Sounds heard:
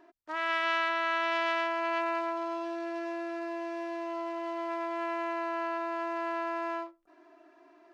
trumpet, brass instrument, musical instrument, music